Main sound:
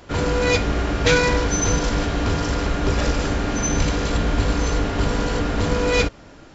slide rail